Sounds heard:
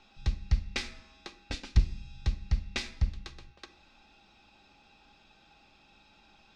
drum, drum kit, percussion, musical instrument, music